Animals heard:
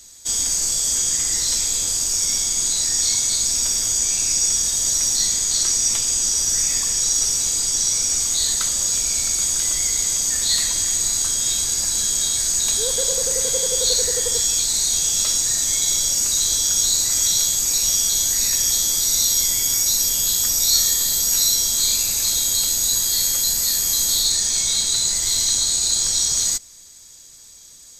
Amazonian Motmot, Black-billed Thrush, Hauxwell's Thrush